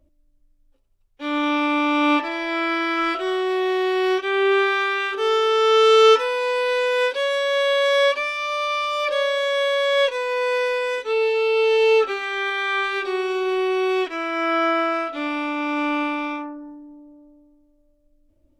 Violin - D major
Part of the Good-sounds dataset of monophonic instrumental sounds.
instrument::violin
note::D
good-sounds-id::6278
mode::major
Dmajor, good-sounds, neumann-U87, scale, violin